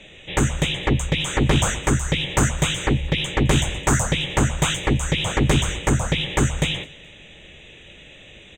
A simple loop @ 120 bpm created using sounds from this pack by copyc4t.
Cut out small interesting portions of copyc4t's sounds in Audacity, applied a low cut filter to remove anything below 100Hz and, in some cases, a fade-out.
These tiny sounds were then loaded into ReDrum in Reason and created a simple pattern (only 3 sounds). Some of the sounds were sent through effects: Digital Reverb, Scream4Distortion bitcrusher, Aligator sequenced filter.
All the sounds used for this loop came from this sample by copyc4at